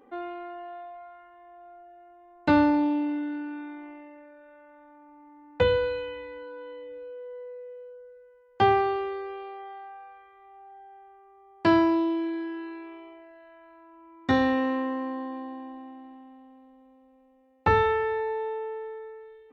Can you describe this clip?
F Major Lydian
f, lydian, major